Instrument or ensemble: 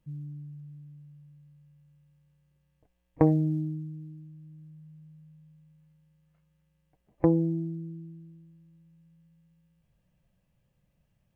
electric guitar